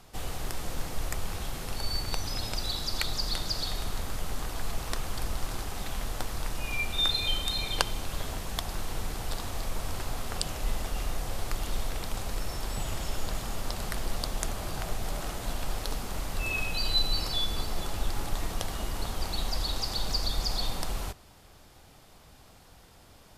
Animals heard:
Hermit Thrush, Ovenbird